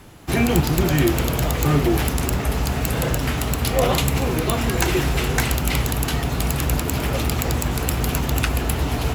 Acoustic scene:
crowded indoor